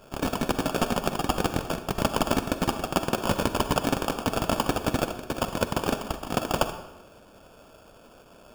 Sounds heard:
rattle